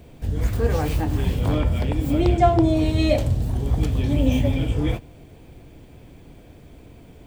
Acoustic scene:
crowded indoor